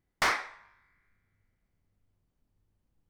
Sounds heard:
clapping, hands